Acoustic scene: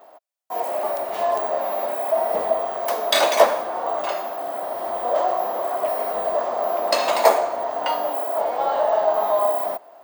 cafe